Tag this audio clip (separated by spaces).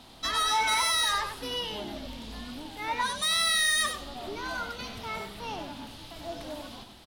children kids parents park playing